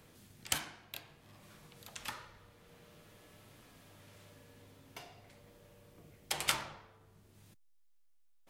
DOOR OPEN CLOSE-004
Door Open Close
Close, Door, Open